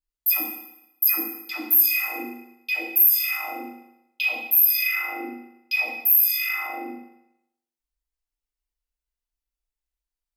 Glitch sweep tonal hoover stop 1(mltprcssng)
The artificially generated sound fx. Can be used as part of a larger sound design. Enjoy it. If it does not bother you, share links to your work where this sound was used.
Note: audio quality is always better when downloaded.
film, digital, blip, processing, sfx, bleep, option, beep, game, glitch, signal, sound, UI, effect, GUI, fx, screen, sound-design, computer, telemetry, command, boot-up, sci-fi, gadjet, start-up, confirm, calculate, interface, select, cinematic